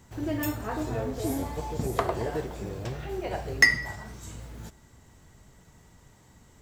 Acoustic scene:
restaurant